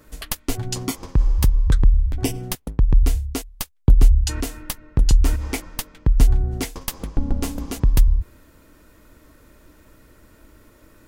TechOddLoop5 LC 110bpm
Odd Techno Loop
loop, odd, techno